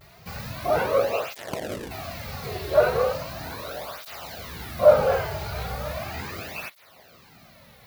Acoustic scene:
park